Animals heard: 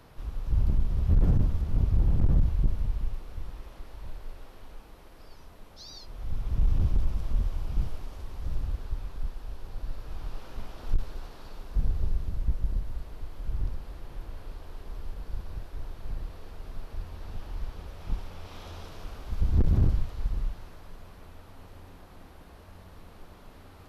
Hawaii Amakihi